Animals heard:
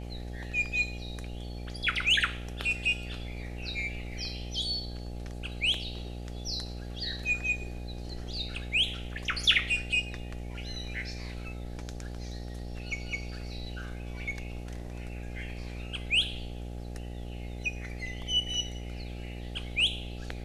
Hawaii Amakihi, Iiwi, Omao, Red-billed Leiothrix, Warbling White-eye